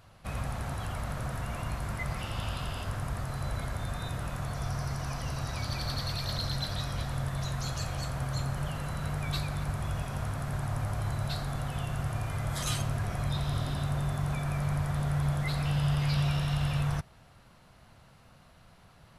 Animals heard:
American Robin, Black-capped Chickadee, Common Grackle, Red-winged Blackbird, Swamp Sparrow